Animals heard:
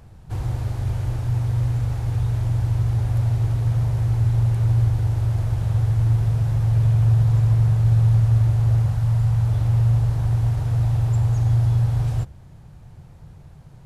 Black-capped Chickadee